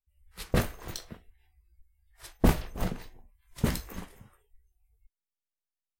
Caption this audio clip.
Can be used as a body or any heavy item that is not metel or anything hard.